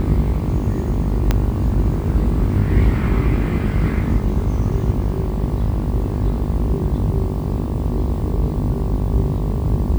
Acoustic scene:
residential area